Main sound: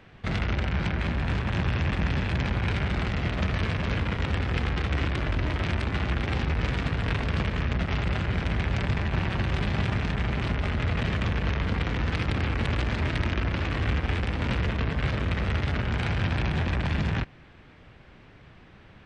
airplane